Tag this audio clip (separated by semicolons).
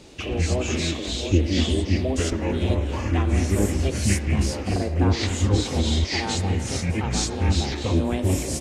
head; doppler; voices; psychedelic